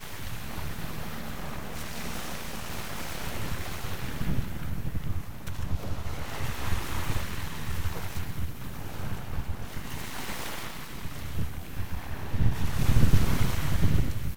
Beach Breeze And Waves 2
Recording of waves and gentle breeze at dusk on Alki Beach Park near Seattle, WA. Recording 2.
Gentle, Natural, Nature, Ocean, Sounds